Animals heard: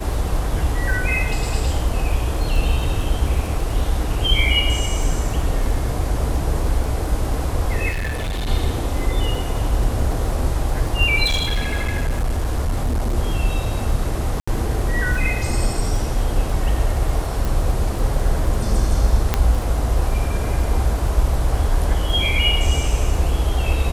Wood Thrush